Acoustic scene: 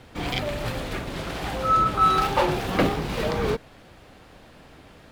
crowded indoor